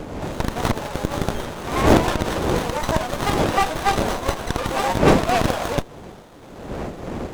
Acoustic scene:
crowded indoor